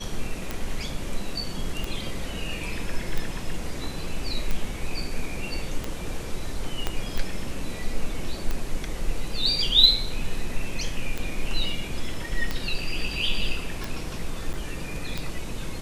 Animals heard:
Apapane